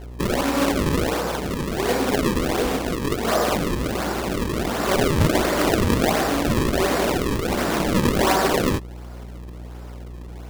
megafonia message while a train is arriving at the subway station.